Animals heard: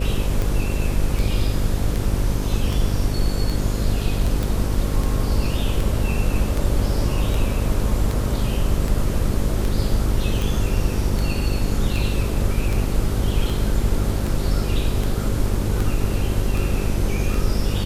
American Robin, Black-throated Green Warbler, Red-eyed Vireo